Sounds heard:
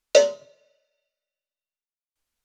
cowbell, bell